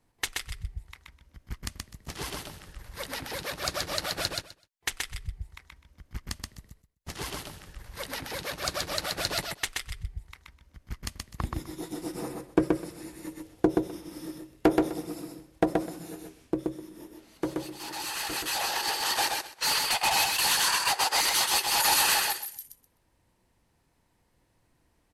Belgian students from Stadspoortschool, Ghent used MySounds from French students to create this composition.